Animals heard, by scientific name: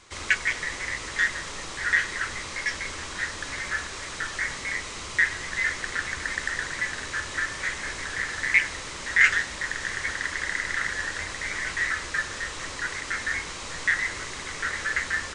Boana bischoffi